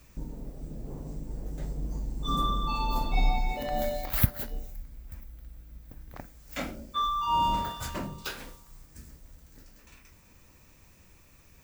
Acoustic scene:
elevator